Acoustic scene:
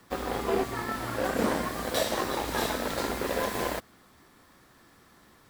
restaurant